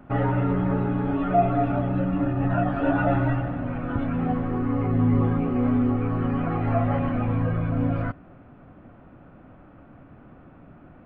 Blade Runner Ambient
Blade Runner Inspired Pack.
Futuristic - Space Vibes - Melancholic
[1] This loop was Made from scratch In Fl studio.
[3] Comment for more sounds like this!
Make sure to credit and send me if you end up using this in a project :)!
Alien, ambient, apocalyptic, blade, dreamscape, Drone, Electronic, Flying, future, Futuristic, Hum, lofi, Machine, Monotron, post, Robot, runner, Sci-Fi, Space